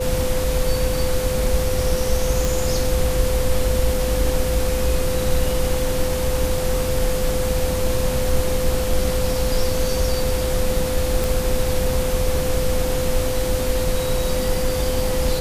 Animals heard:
Black-throated Green Warbler, Hermit Thrush, Northern Parula, Winter Wren